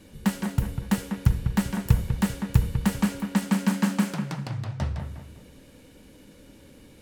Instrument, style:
drum kit, rock